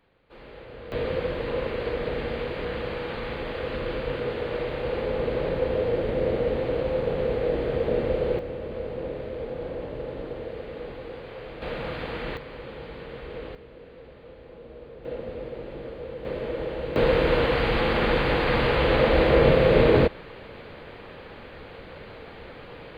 Drone loop made using sample from KiwiSDR